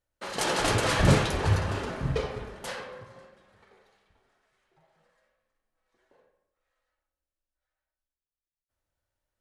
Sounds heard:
crushing